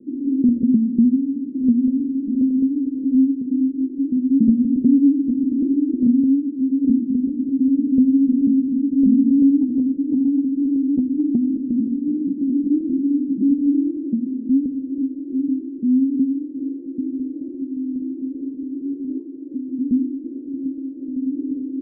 This sample is part of the "Space Machine" sample pack. 2 minutes of pure ambient deep space atmosphere. Spooky boring pulsating space atmosphere.
ambient, drone, experimental, soundscape, space